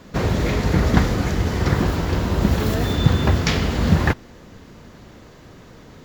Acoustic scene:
subway station